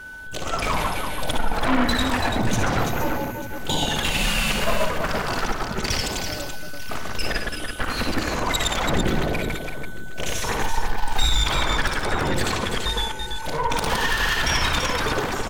Created a module chain with the intention of generating something "inhuman". "weird sounds" initial render, "weirder sounds" adjusted with additive synth elements toned down, "weirdest sounds" I realized I could open a portal to hell by focusing on one modulation path after the previous adjustments.
shriek, sfx, modulation, alien, sound-effect, flutter, demonic, screech, hiss, groan, squeak, space, digital, beep, monster, evil, whisper, tech, sci-fi, laugh, noise, synth, grunt, additive, creak, animal, breath, squeal, chirp, murmur